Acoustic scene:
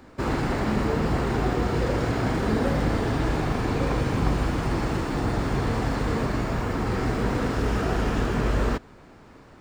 street